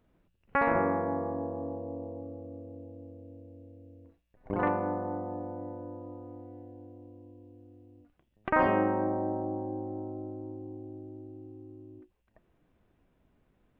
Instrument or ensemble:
electric guitar